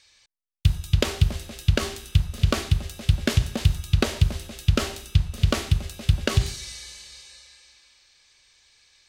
DayvFunk with Ride
this is a funky old-school breakbeat inspired by the amen break and other such beats. Created with Reason 4.0 and the Reason Drumkits 2.0. this is the version with the ride instead of the hihat.
amen, breakbeat, drumnbass, funky, jungle, old-school